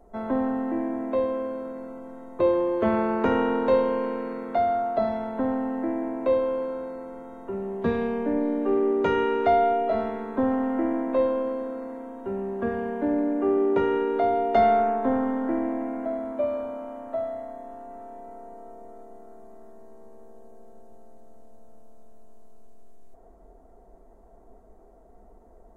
Chasing Clouds
It's been a while since I uploaded a track here. I decided to share a new piano piece with you that I have quickly composed in summer. I am curious to know how can my work be implemented in yours and what purpose it will serve!
Anime, Bamboo, Composition, Dainius, Danny, Hope, Instrument, Instrumental, Leading, Melancholy, Mood, Narrative, Ost, Piano, Positive, Soundtrack, Touching, Vitkevicius